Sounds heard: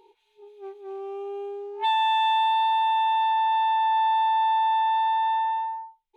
wind instrument and woodwind instrument, musical instrument, music